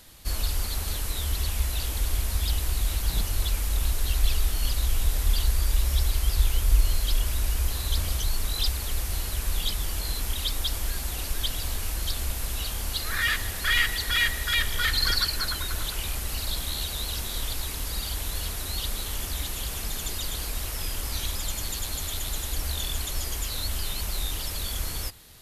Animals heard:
Erckel's Francolin, Eurasian Skylark, House Finch, Warbling White-eye